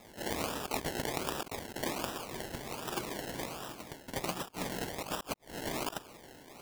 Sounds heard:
door open close, footsteps, keychain